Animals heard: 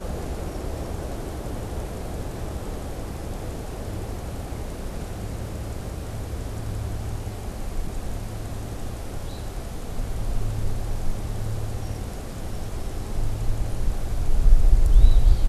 Eastern Phoebe